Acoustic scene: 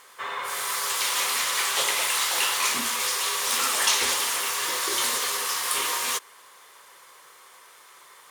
restroom